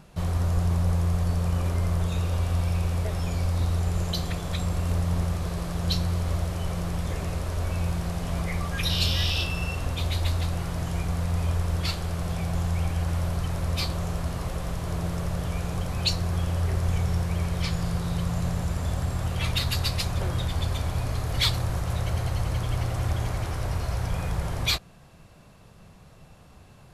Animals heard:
Red-winged Blackbird